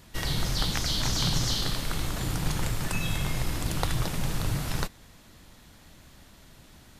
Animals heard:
Ovenbird, Wood Thrush